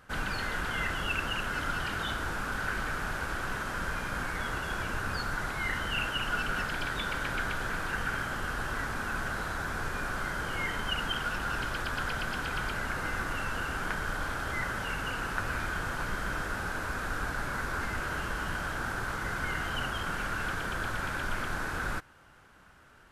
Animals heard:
Apapane